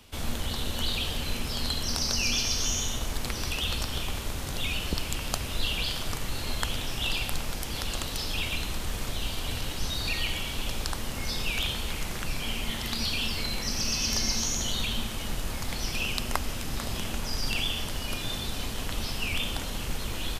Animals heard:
Black-throated Blue Warbler, Dark-eyed Junco, Red-eyed Vireo, Wood Thrush